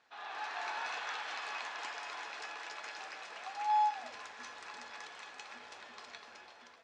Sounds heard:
crowd, human group actions